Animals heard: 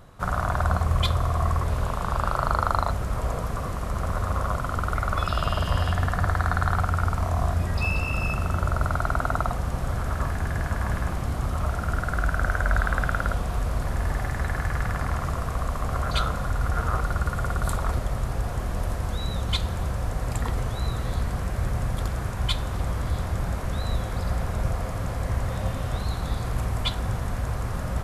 Eastern Phoebe, Red-winged Blackbird, unidentified bird